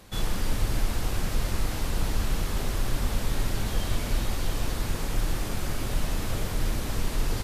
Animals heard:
Hermit Thrush, Ovenbird